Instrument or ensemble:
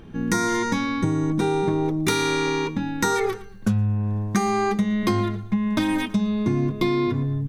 acoustic guitar